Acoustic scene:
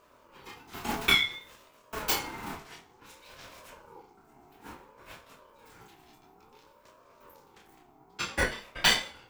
kitchen